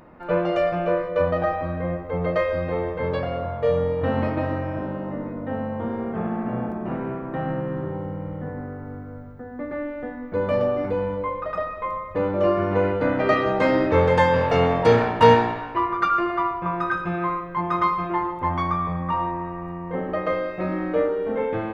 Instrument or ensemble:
solo piano